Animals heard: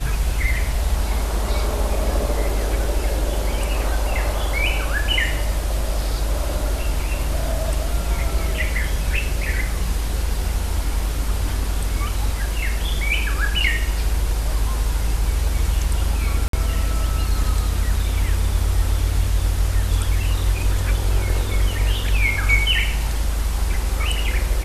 White-browed Robin-Chat